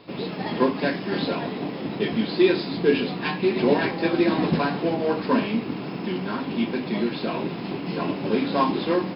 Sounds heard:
subway and metro and underground, rail transport, vehicle